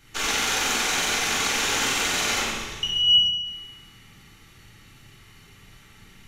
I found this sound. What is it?
Using the JB LUXX money counter this sound effect was recorded using the V8 Sound Card and an omnidirectional patterned condenser mic.
counting, money, OWI